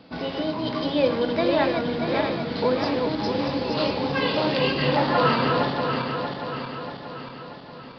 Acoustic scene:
cafe